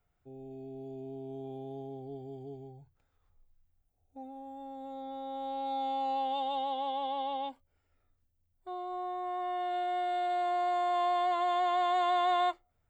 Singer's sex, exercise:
male, long tones